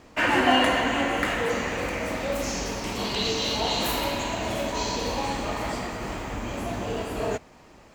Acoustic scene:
subway station